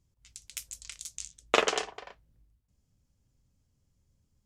two dice being rolled onto a wooden table top